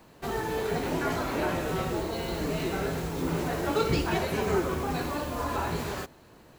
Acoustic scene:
crowded indoor